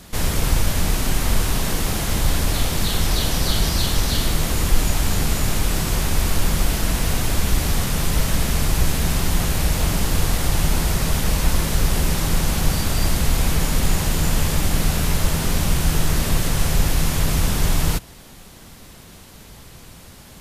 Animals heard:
Black-throated Green Warbler, Golden-crowned Kinglet, Ovenbird